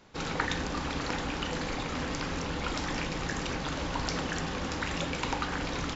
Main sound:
pump